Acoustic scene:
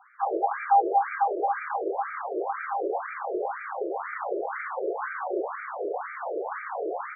subway station